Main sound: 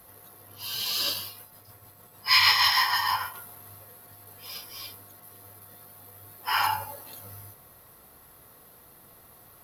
sigh